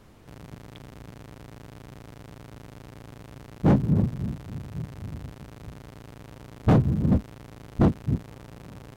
your body is investigated by unknown force while you are sleeping
sleeping, unknown